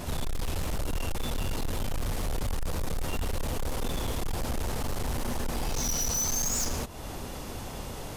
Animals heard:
Barred Owl, Blue Jay, Hermit Thrush